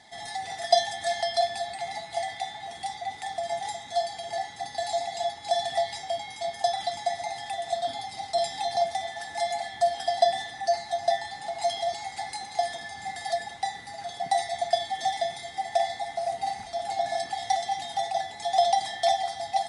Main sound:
cowbell